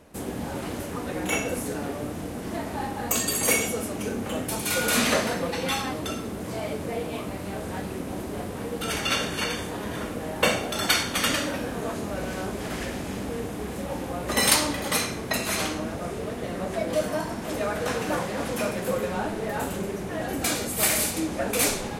Int coffee bar 2
Stereo recording, Int coffee bar, people talking, staff working. Entrance door open, sound from traffic on wet road from outside.Location: Evita coffee bar, Grønland, Oslo, NorwayEquipment: Olympus LS-10 digital recorder, integrated microphone
bar, coffee, field, int, recording